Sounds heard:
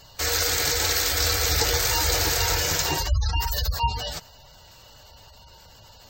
bell ringing, running water